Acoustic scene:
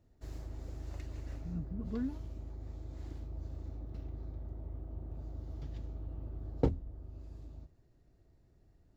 car